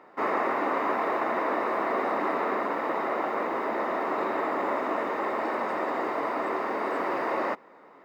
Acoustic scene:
street